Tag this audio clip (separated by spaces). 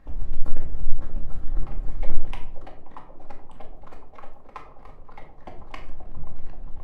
carriage clop field-recording gallop hooves horse horses